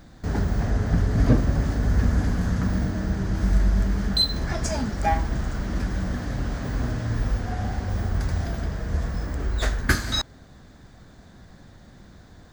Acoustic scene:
bus